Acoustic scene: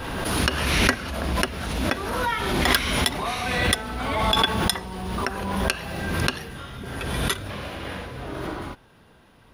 restaurant